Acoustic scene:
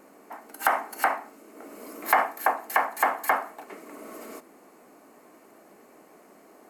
kitchen